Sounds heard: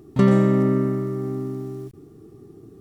acoustic guitar, strum, guitar, plucked string instrument, musical instrument, music